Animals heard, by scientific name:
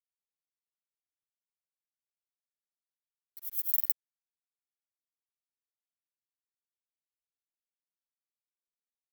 Platycleis escalerai